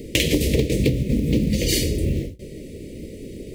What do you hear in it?
B 4 bowling ball rolling thunder
A rolling bowling ball that sounds a bit like thunder